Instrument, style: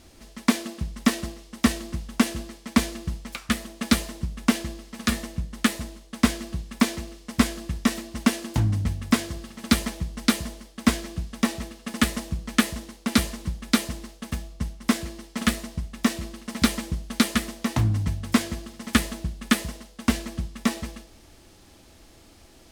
drum kit, neworleans